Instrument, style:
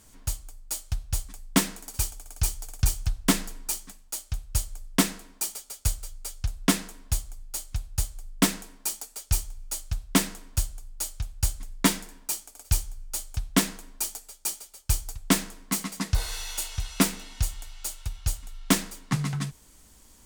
drum kit, hiphop